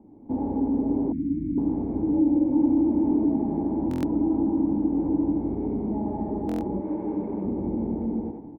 A field recording of Paris gare de l'est ("eastern-network station") on an afternoon. People passing-by, wandering around, heading for their train or exitin the station. A few departure/ arrival/ delay annoucements.
France, gare-de-l-est, hall, Paris, train-station